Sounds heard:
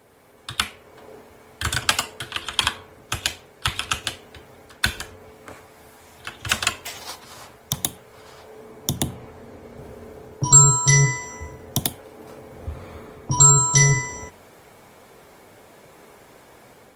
keyboard typing, phone ringing